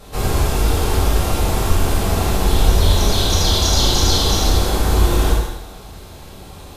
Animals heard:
Ovenbird